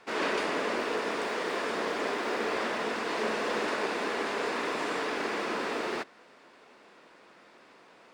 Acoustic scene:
street